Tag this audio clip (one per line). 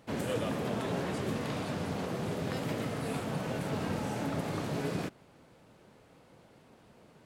footsteps
centralstation
stockholm
bags